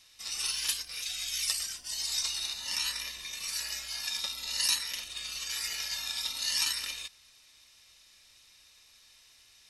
Metal Grinding-Sharpening
This sound can be used as the sound a blade being sharpened on a wet rock or some sort of grinding machine
grinding, sharpening